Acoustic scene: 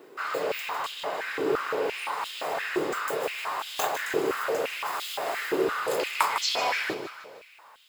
elevator